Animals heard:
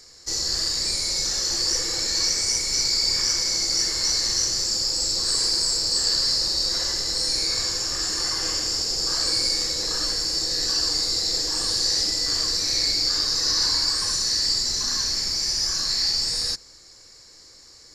Cinnamon-throated Woodcreeper, Hauxwell's Thrush, Mealy Parrot